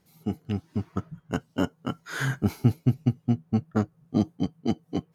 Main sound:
laughter